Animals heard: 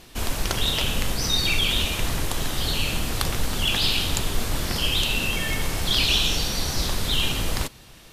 Chestnut-sided Warbler, Red-eyed Vireo, Wood Thrush